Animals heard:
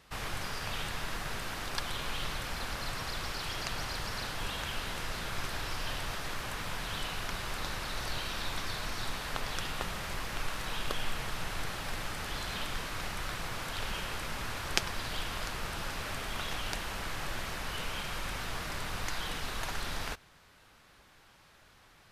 Ovenbird, Red-eyed Vireo